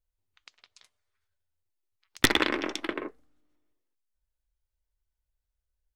Rolling dices.
{"fr":"Dés 4","desc":"Lancer de dés.","tags":"de des lancer jouer jeu"}
dice, dumping, game, roll, rolling, rolls